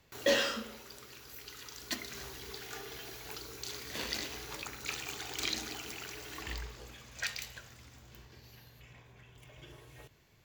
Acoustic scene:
restroom